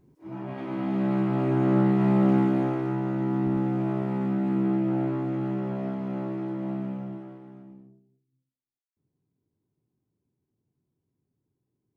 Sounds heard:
bowed string instrument, musical instrument, music